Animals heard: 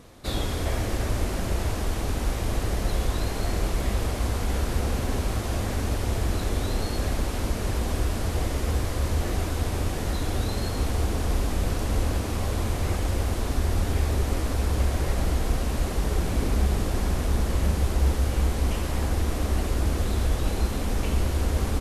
Eastern Wood-Pewee, Red-winged Blackbird